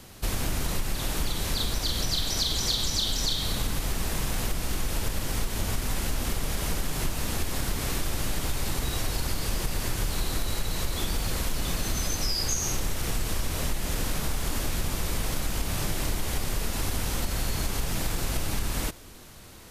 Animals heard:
Black-throated Green Warbler, Ovenbird, Winter Wren